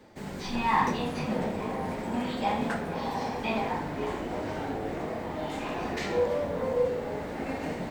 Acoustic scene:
elevator